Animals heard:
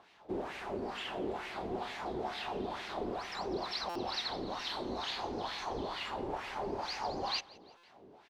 Chestnut-sided Warbler, Ovenbird, Red-eyed Vireo